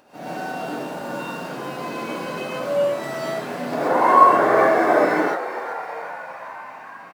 Old Town Violin with Street Sounds
06/23/2016, someone playing violin in the square in old-town, warsaw, poland, with groups of people passing by and talking
city, street, crowd, violin, europe, warsaw, poland, street-musician